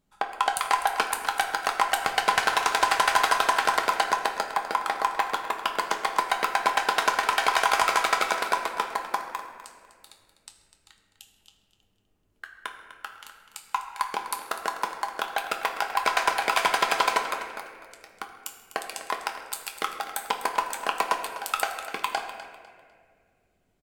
percussive sound of a Chinese small tom
tom, chines, small